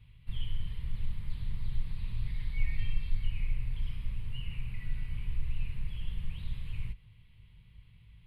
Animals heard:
American Robin, Ovenbird, Scarlet Tanager, Wood Thrush